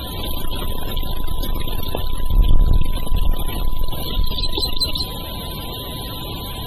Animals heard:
Hawaii Amakihi